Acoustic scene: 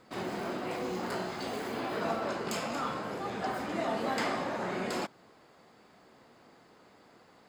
restaurant